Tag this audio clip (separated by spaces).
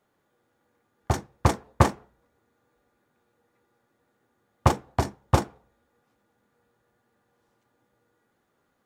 baning smack wall thump hit